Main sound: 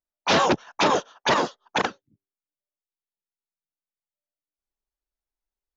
cough